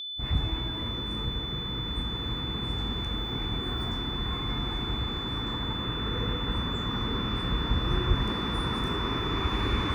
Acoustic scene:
street